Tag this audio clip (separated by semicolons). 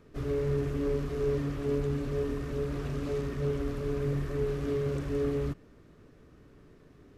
california; sherman-island